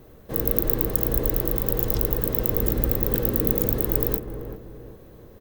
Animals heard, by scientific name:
Vichetia oblongicollis